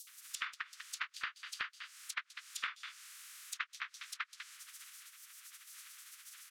Baby Blanket 0bject count4
An Industrial HIT LOOP thingy! The samples in this are the other Industrial HITS.